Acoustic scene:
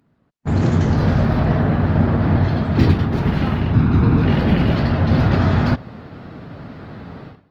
bus